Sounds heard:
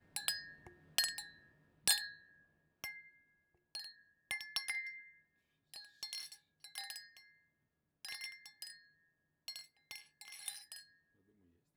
chink and clink, glass